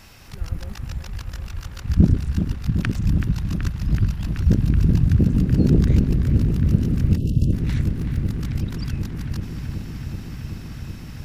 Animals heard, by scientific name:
Metrioptera brachyptera